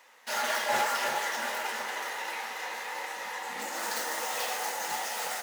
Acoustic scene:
restroom